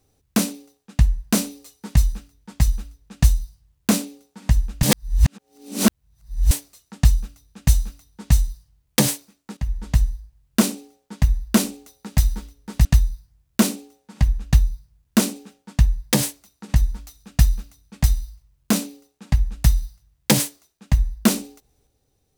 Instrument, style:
drum kit, hiphop